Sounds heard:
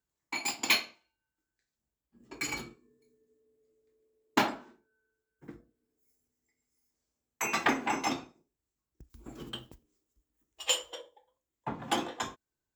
cutlery dishes